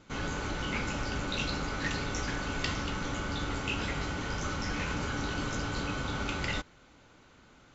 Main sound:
pump